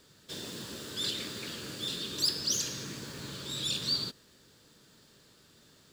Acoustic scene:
park